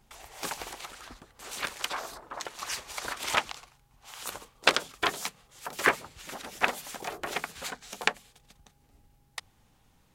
flipping through pages 1
a recording of flipping through pages of a book and a leaflet.
book, library, pages